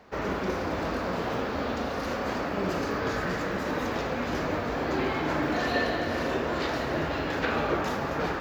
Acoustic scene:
crowded indoor